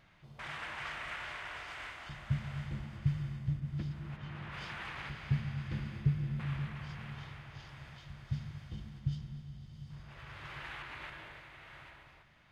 8tr Tape Sounds.
artistic, fantastic, futuristic, magical, notions, philosophical, pluralistic, scientific, tape